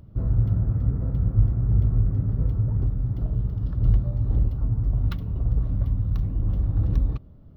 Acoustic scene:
car